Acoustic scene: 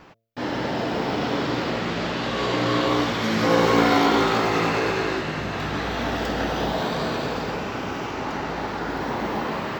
street